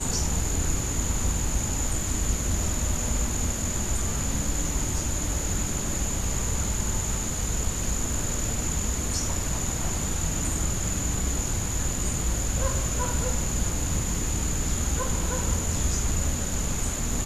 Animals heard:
Blue-gray Tanager, Rufous-capped Warbler